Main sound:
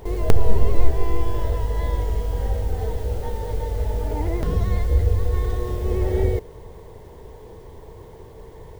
mosquito